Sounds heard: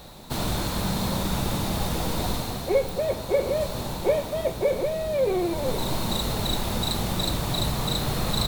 cricket, bird, wild animals, animal, insect